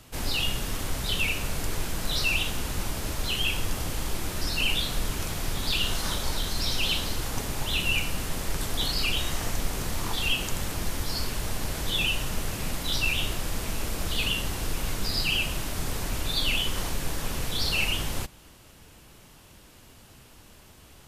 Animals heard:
Ovenbird, Red-eyed Vireo